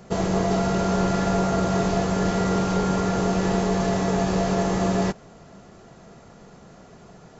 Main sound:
pump